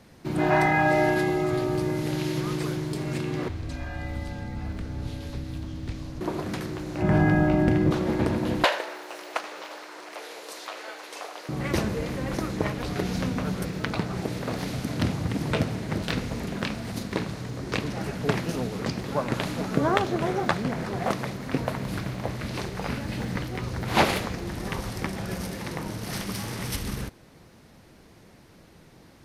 Binaural field-recording in Venice, Italy. Distant churchbells are ringing, while standing on a small bridge. People are passing by and then a church bell close by starts to ring also (too bad there's a little wind halfway during these ringing church bells).
These church bells are especially ringing for the 55th birthday of my mother (and also because it's 12:00 o'clock)! Congratulations! 03-03-2008